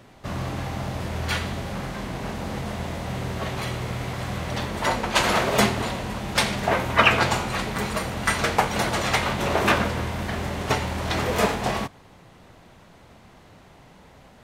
Japan Matsudo 5thFloor AsphaltTruck
At 1:00AM (night) I heard some construction works going on down below. I recorded this from the 5th floor of a former love hotel in Matsudo, Chiba prefecture, Japan (just east of Tokyo). Heavy pieces of asphalt, broken from the street and lifted up into the a container truck. In one night they repaired the asphalt of a complete 100M long street.
Zoom H2n MS-stereo recording.
asphalt, breaker, bricks, Chiba, concrete, construction, construction-site, demolish, demolition, engine, excavator, field-recording, hacking, heavy, heavy-material, industrial, jack-hammer, Japan, Japanese, loading, machine, machinery, Matsudo, midnight, night, rumbling, shards, truck, unloading